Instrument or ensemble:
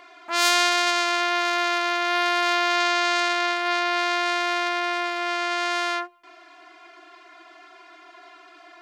trumpet in c